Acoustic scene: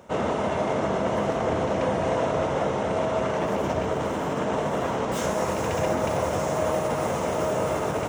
subway